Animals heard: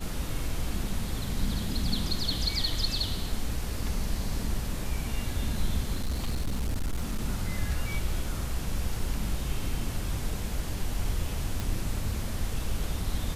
Black-throated Blue Warbler, Ovenbird, Wood Thrush